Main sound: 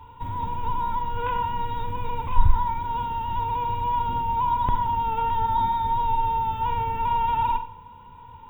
mosquito